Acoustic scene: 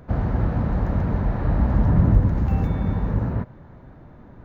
car